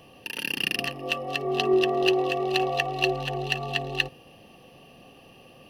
Creative Sounddesigns and Soundscapes made of my own Samples.
Sounds were manipulated and combined in very different ways.
Enjoy :)
Atmospheric, Clock, Mechanical, Mechanism, Perpetual, Sci-Fi, Sound-Effect, Soundscape, Synth, Ticking, Time, Timer